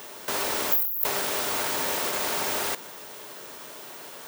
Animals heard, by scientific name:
Poecilimon sanctipauli